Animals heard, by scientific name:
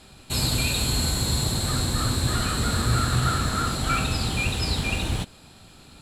Neocicada hieroglyphica